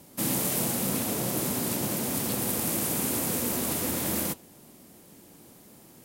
Wheat in the Wind
The sounds of a large wheat field ready for harvest in gentle winds. Audio recorder and microphone placed at base of wheat plants in a row in the middle of the field. Some birds can also be heard occasionally. Summer - Kentucky, USA
amber-waves-of-grain, ambient, birds, blow, crack, cracking, crops, farming, field, field-recording, gentle, nature, snap, snapping, wheat, wind